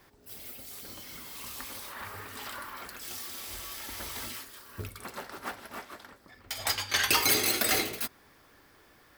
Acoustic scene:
kitchen